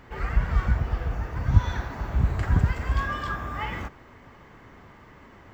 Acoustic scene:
park